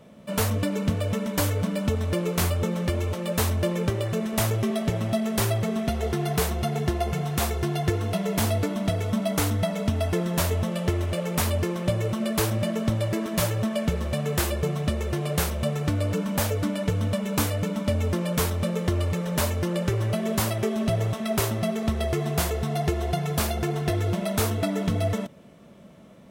Electrobeep track loop.8 Bits music
Electrobeep track loop.
Synths: Ableton live,Bleep Vsti.